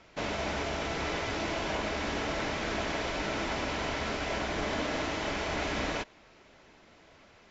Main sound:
fan